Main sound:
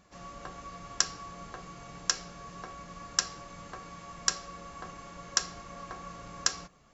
valve